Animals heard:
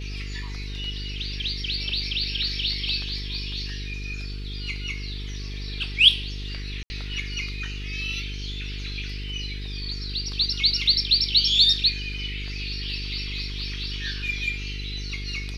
Hawaii Amakihi, Iiwi